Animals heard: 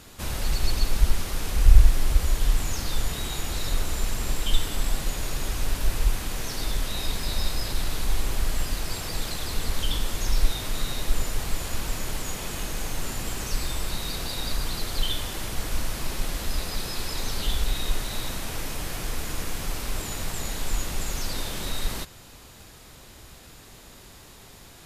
American Robin, Golden-crowned Kinglet, Mountain Chickadee, Red-breasted Nuthatch, Western Tanager, Yellow-rumped Warbler